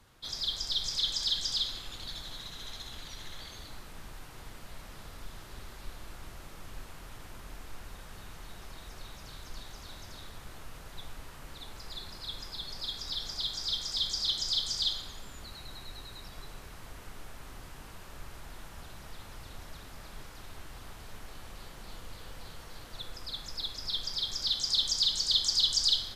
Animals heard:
Hairy Woodpecker, Ovenbird, Winter Wren